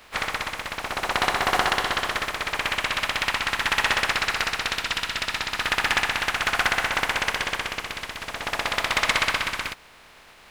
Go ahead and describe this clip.
dimpled stream
Granulation of Robin Hood's Horror Drone followed by arpeggiated triggering using a modulated filter on the Bass Station II
design, expansion, granulation, sound, time